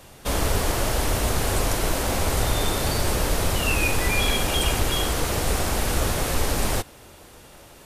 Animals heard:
Hermit Thrush